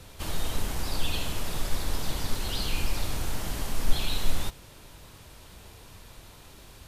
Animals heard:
Eastern Wood pewee, Ovenbird, Red-eyed Vireo